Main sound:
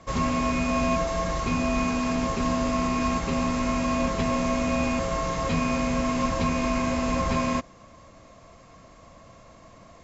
slide rail